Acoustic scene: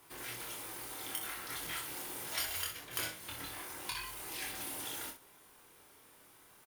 kitchen